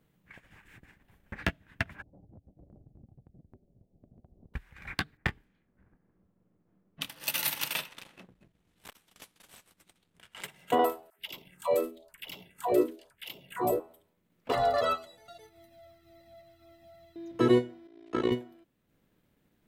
General slot play on Japanese Slot Machine. Tascam D-100
Slot, Yamasa